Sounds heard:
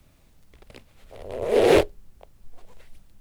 squeak